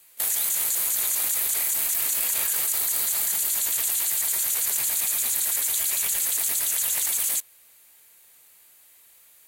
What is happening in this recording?
The recording was done with the Soundman OKM II and a Sharp minidisk recorder MD-DR 470H.
A very refreshing sound on a hot day, this sprinkler in a small garden.
It was operated with ground-water, so no waste of expensive tap water.